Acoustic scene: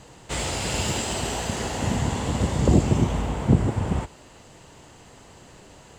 street